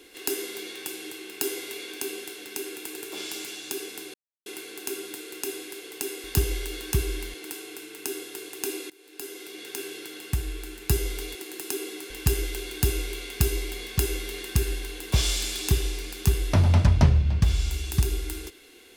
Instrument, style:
drum kit, jazz